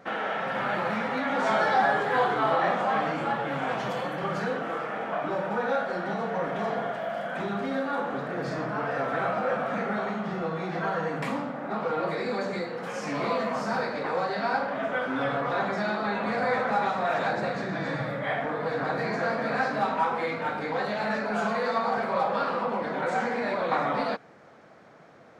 Ambiente - bar futbol 2
Environment interior bar with football on tv
MONO reccorded with Sennheiser 416
bar, football